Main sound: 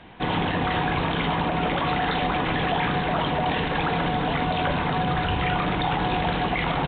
pump